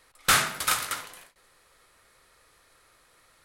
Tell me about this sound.
Ladder Drop 1
If a ladder falls in a studio and no one is around to hear it, does it make a sound?
Good thing I had my audio recorder running.
And the answer is yes if you were wondering...